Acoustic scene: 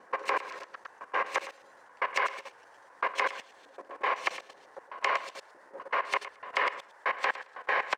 kitchen